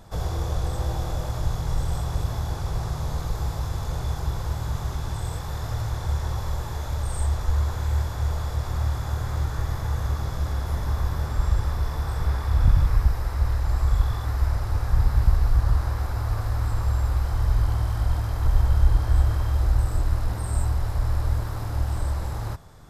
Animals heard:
Cedar Waxwing